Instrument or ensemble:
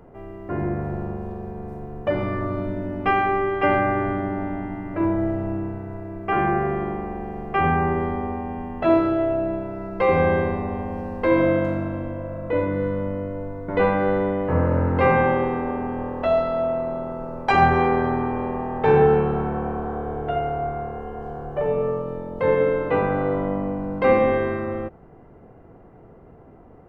solo piano